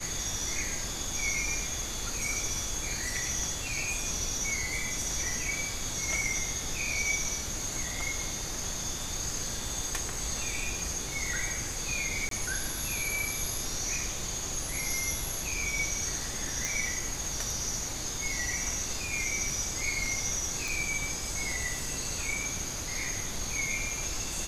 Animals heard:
Amazonian Barred-Woodcreeper, Dull-capped Attila, White-necked Thrush